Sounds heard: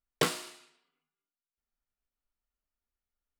snare drum, drum, percussion, musical instrument, music